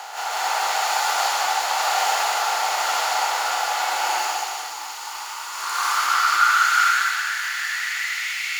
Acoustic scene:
restroom